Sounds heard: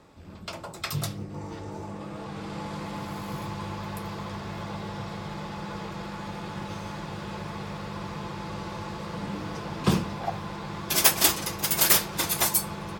cutlery dishes, microwave, wardrobe drawer open close